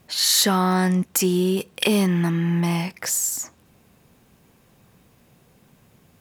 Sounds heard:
female speech and woman speaking, speech, human voice